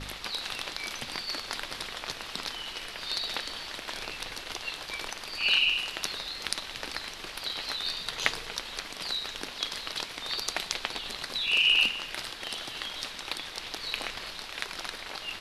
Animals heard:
Apapane, Omao